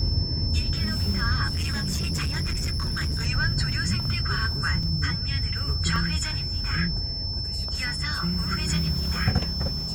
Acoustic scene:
car